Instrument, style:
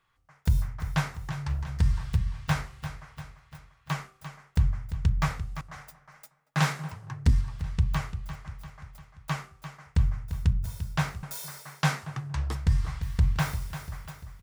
drum kit, rock